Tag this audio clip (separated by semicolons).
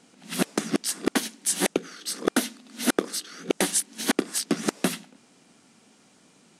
beat; beatbox; percussion